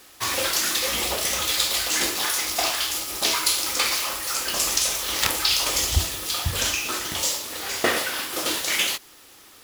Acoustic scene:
restroom